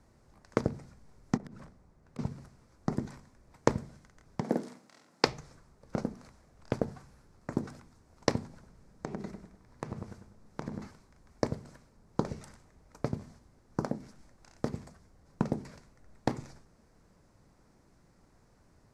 ceramic 17a boots walk
Walking on ceramic tiles: boots. Recorded with a ZOOM H2 in a bathroom of a house, normalized with Audacity.
footstep, footsteps, steps